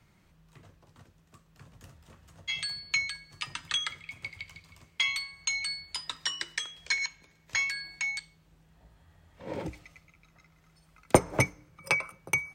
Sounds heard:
cutlery dishes, keyboard typing, phone ringing, wardrobe drawer open close